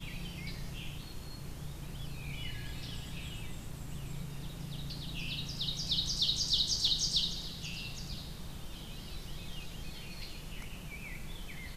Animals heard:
Black-and-white Warbler, Black-throated Green Warbler, Ovenbird, Red-eyed Vireo, Rose-breasted Grosbeak, Scarlet Tanager, Veery, Wood Thrush